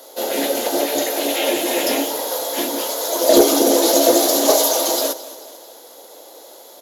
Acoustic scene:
restroom